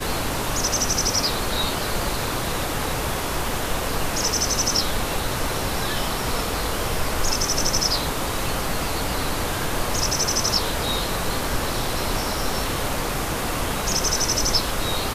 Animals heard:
Mountain Chickadee